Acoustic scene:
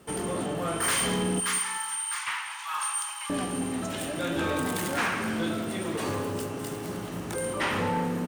cafe